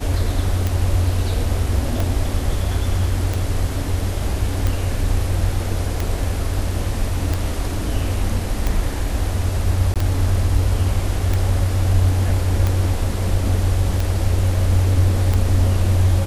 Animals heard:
American Goldfinch